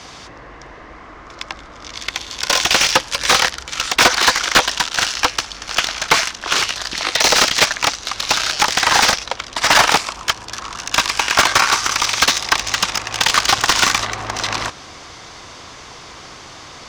Breaking a sheet of ice underfoot. Recorded using a pair of Soundman OKM microphones (dangled) and into a Sony PCM D50.
cracking, frozen, crack, ice